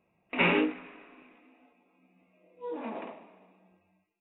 a poorly recorded sound of a heavy metal door